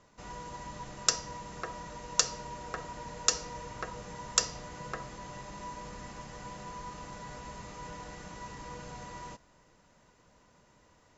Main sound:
valve